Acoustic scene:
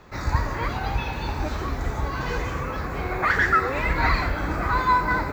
park